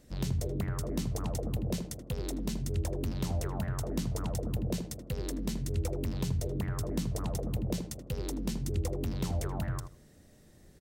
DnBbassline160bpm5+beat
Dark, acidic drum & bass bassline variations with beats at 160BPM
160bpm, acid, bassline, beat, dark, dnb, lfo